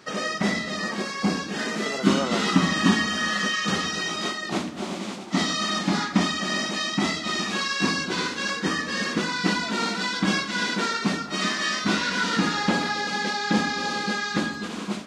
group playing a popular song with drums and dulzainas (Spanish instrument similar to a clarinet), park ambiance in background. Recorded on Parque del Castillo, Zamora, Spain using PCM M10 with internal mics